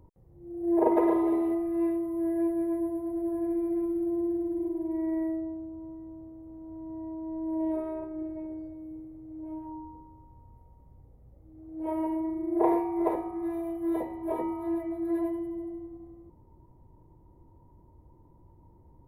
Spinning an antique propeller while exploring an architectural salvage shop. It makes a beautiful droning sound.